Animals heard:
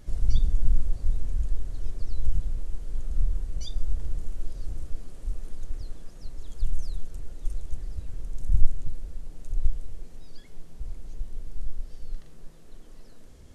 Hawaii Amakihi, House Finch